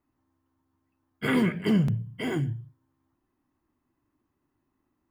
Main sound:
throat clearing